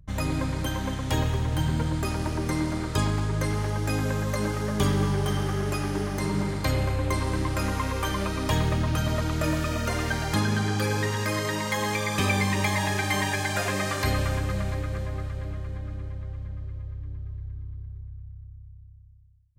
Piano Intro & Buildup (Remix)
I made it sound more happy/beautiful.
Tell me what you think!
beautiful, build-up, buildup, custom, electronic, happy, intro, melodic, mystical, piano, plucked, remix, sound